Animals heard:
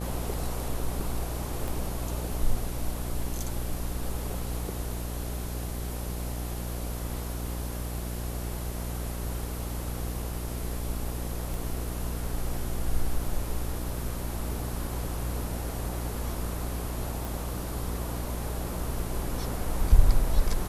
Hawaii Amakihi